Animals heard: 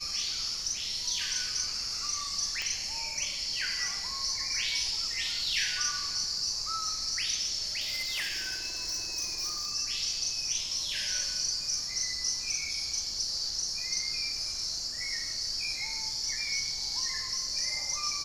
Cinereous Mourner, Dusky-capped Greenlet, Hauxwell's Thrush, Plumbeous Pigeon, Screaming Piha